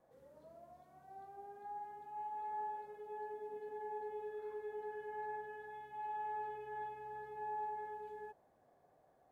All-clear signal during a civil alert siren test in Cologne, Germany. Zoom H4n